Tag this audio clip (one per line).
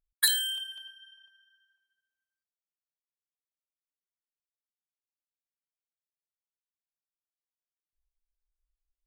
cartoon
cartoony
eye
blink
eyes
short
sound-design
wink
sfx
fx
soundfx
bling